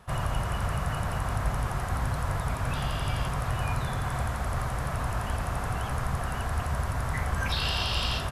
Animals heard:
Northern Cardinal, Red-winged Blackbird, Wood Thrush